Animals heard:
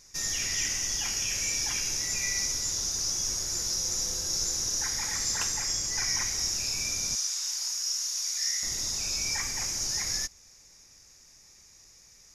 Black-faced Antthrush, Buff-breasted Wren, Hauxwell's Thrush, Russet-backed Oropendola, Thrush-like Wren